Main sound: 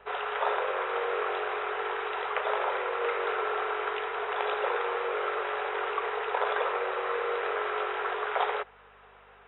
pump